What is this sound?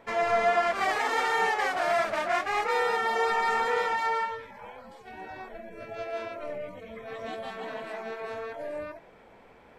hunting horn players team registered at a hunting horn contest in Montgivray (France)
traditions, horn, hunting, france